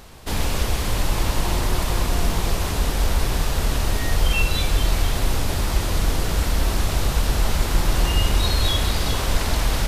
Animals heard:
Hermit Thrush